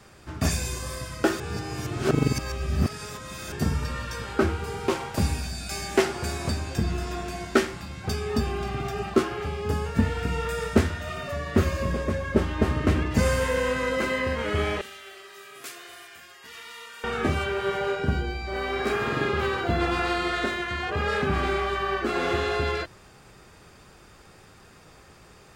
LS 33506 PH Parade
Parade (Calapan city, Philippines).
I recorded this audio file in the evening of January 1st of 2017, in Calapan city (Oriental Mindoro, Philippines). In the street, a parade held in honour of Santo Nino (Jesus Crist) was passing by. You can hear the band playing music while walking ahead of a statue of Santo Nino perched on a truck, and the ambience in the surrounding (people talking, vehicles, etc…)
Recorded with an Olympus LS-3 (internal microphones, TRESMIC ON).
Fade in/out and high pass filter 160Hz -6dB/oct applied in Audacity.
ambience, band, crowd, drums, field-recording, horn, instruments, music, new-year, parade, people, Philippines, street, trumpets, vehicles, voices